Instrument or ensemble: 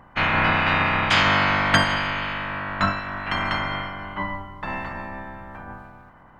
solo piano